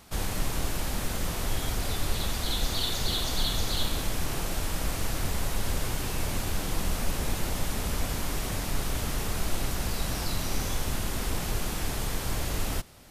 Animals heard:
Black-throated Blue Warbler, Hermit Thrush, Ovenbird